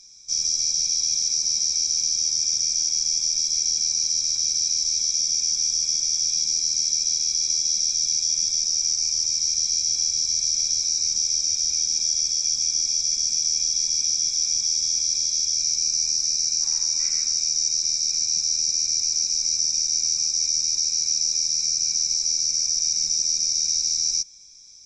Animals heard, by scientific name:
Boana albopunctata